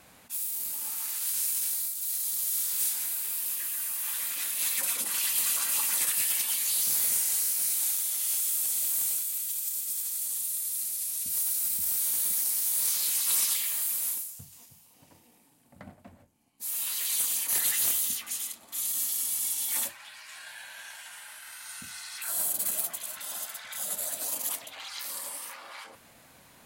stream cleaner
This is a mad sound but interesting in it,s way it, the sound of a steam pressure cleaner, and sometimes the blowing was in water, giving a unusual sound. male a good alien or feed back of a transmission something braking or busting, a train or engine,and if slow down hundred of different ideas
water, blower, pressure, air, hiss, steam